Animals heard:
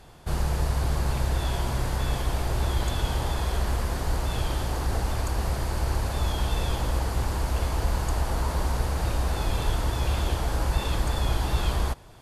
Blue Jay